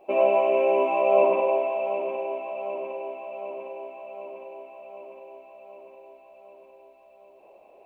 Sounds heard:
singing, musical instrument, human voice, music